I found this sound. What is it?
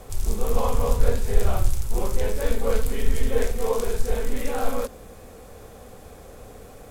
Mexican federal police hymn on rain
hymn, mexico